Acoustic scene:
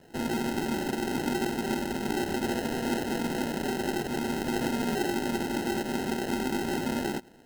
subway